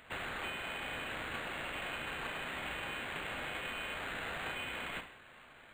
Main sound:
slide rail